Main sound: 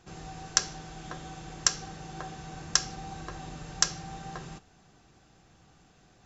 valve